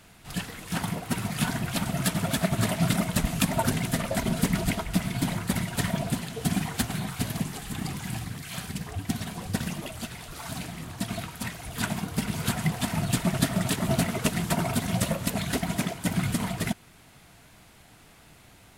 Sunken Garden Waterwheel
Built in 1911, the waterwheel was donated to the city by Mrs H H Phillips of Te Rehunga in Dannevirke.